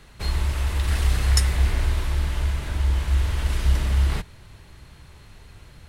04.08.2011: fifth day of ethnographic research about truck drivers culture. The fruit-processing plant in Neuenkirchen in Germany. sounds of unloading 500kg boxes with blackcurrant (forklift's creaking, rumbling, banging)